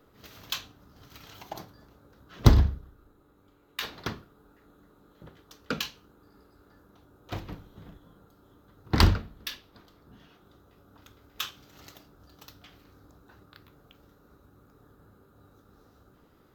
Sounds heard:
light switch, window open close